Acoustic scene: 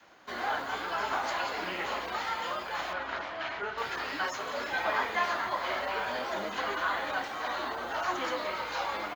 crowded indoor